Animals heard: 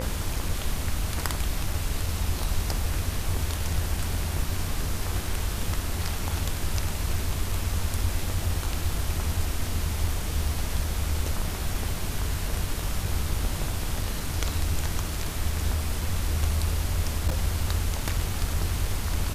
Black-throated Blue Warbler